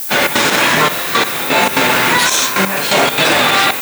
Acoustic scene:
cafe